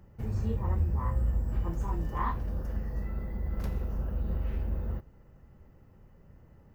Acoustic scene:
bus